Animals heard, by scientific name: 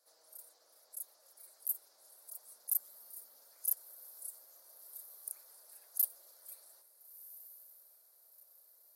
Pholidoptera griseoaptera